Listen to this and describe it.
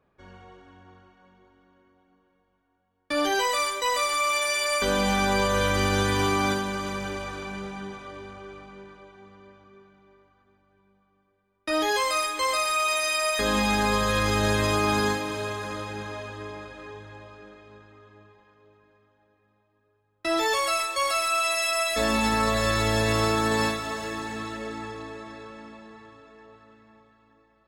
Hockey fanfare 2a
A crowd energizer that is played in down times during hockey, baseball and other sports. Recorded over the semitones in 1 octave. This one is played by a pipe organ.
baseball, crowd, engage, football, hockey, pleaser, socker, sports, teaser